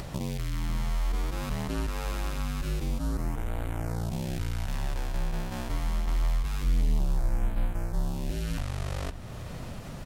8 bars of square bass, flanged, good for a hip hop or d&b bassline.....